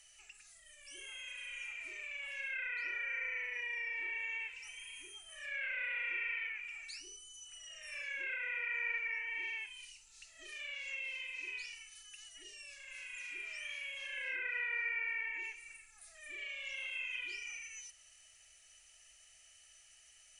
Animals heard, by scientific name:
Leptodactylus labyrinthicus, Physalaemus albonotatus, Physalaemus cuvieri